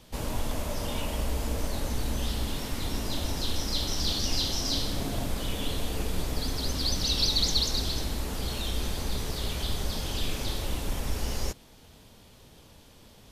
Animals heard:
Chestnut-sided Warbler, Northern Parula, Ovenbird, Red-eyed Vireo